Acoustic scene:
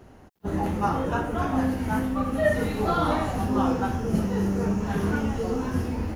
restaurant